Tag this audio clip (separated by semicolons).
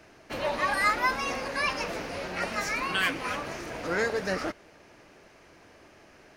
soundwalk; binaural; street-noise; accordion; talk; ambience; city; spanish; field-recording; spring